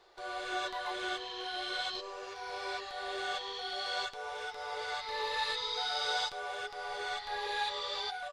8bit110bpm-11
The 8 Bit Gamer collection is a fun chip tune like collection of comptuer generated sound organized into loops
110, 8, 8bit, bit, bpm, com, loop